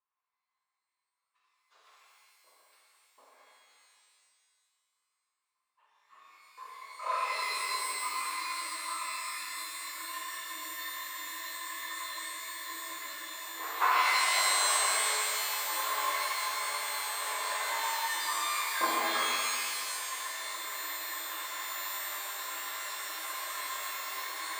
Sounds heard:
door open close, running water, vacuum cleaner